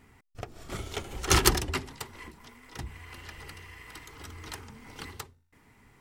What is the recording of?
video recorder load cassette 01
Sound of a videocassette loaded in a videorecorder.
Recorded with the Fostex FR2-LE and the Rode NTG-3.
videorecorder, videocassette, recorder, insert, cassette, video, load, tape